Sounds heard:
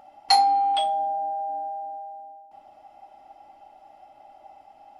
doorbell, door, domestic sounds and home sounds, alarm